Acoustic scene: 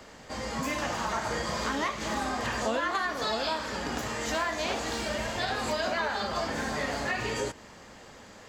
cafe